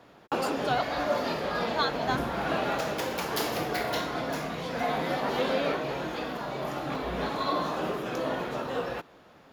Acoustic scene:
restaurant